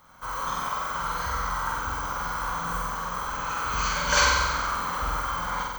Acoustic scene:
park